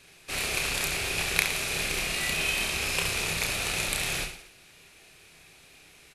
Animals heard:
Wood Thrush